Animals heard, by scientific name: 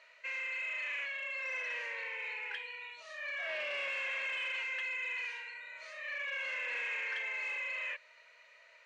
Adenomera diptyx, Leptodactylus podicipinus, Physalaemus albonotatus